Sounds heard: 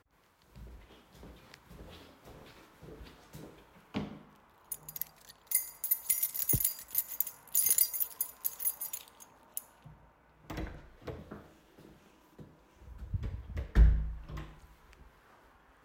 door open close, footsteps, keychain